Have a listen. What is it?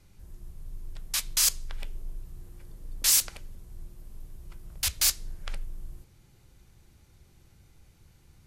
spray mist
spraying a scent.
body-mist, spray